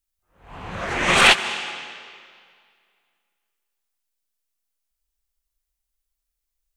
Air Sweeper 1
Simple radio effects created with general sound efx and processing in Ableton Live Lite.
sound-efx, radio-imaging, sweepers